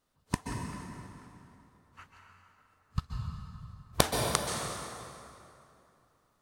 Opening and closing a plastic eyeglass case. Recorded in Samson Go Mic. Post-processed in Audition.
Recorded by Joseph